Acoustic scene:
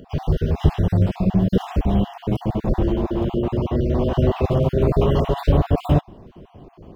bus